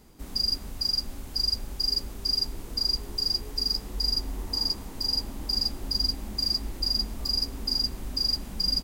CRICKET ON CATS CREEP
Lone cricket looking for love
insect, summer, cricket, crickets, nature